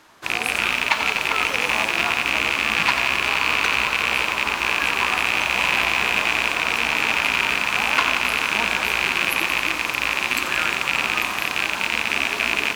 outdoor community festival wide general activity crowd german and english voices and movement steps grass, distant banging construction nearby traffic and tree wind
community, festival, outdoor, people